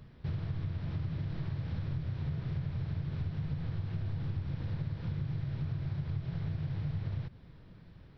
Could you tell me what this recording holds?
Gust of Wind 8
Processed wind noise.
I slowed it down in Audacity.
air, ambience, blow, wind